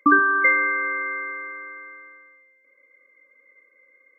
Correct Menu Game Android
win, lose, timer, gui, click, achievement, buttons, mute, end, uix, clicks, menu, correct, ui, sfx, event, bleep, blip, button, puzzle, bloop, application, game, beep, startup